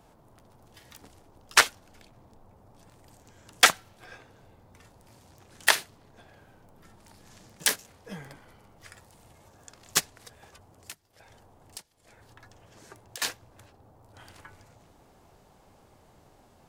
Digging with a shovel in dirt. Heavy breathing. Sennheiser MKH-416 microphone in Rycote zeppelin, Sound Devices 442 mixer, Edirol R4-Pro recorder.